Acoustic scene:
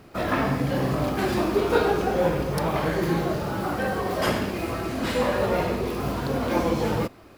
crowded indoor